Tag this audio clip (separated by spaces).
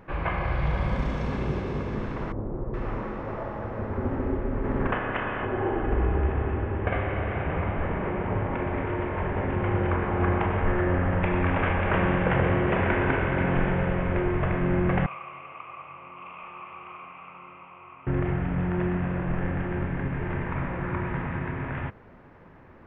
ambient artificial divine dreamy drone evolving experimental horror multisample organ pad scary smooth soundscape space